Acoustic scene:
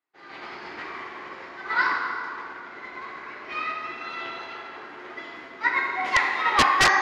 residential area